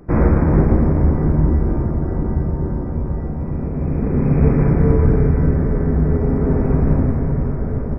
deep under
Weird underground noises. Creepy atmosphere.
mine, echo, scary, creepy, cave, weird, factory, forge, ghostly, cavern, hell